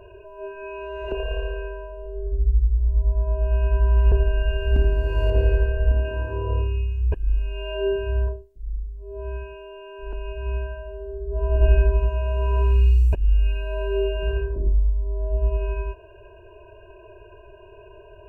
Stereo Pad
Using 4ms SMR.